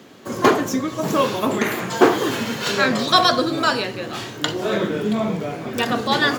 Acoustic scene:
restaurant